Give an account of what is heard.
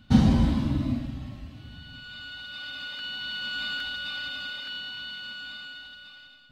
An explosion followed by a flaegeolet on a violin. Used in POLAR.
ambient, bomb, boom, explosive